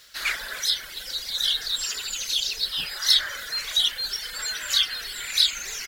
Scottish Village birds
It was early in the morning in May when I recorded this track in Aberfeldy / Scotland. I used the Soundman OKM II microphones in the boundary layer way and a Sony TCD-D7 DAT recorder. Plenty of craws and sparrows.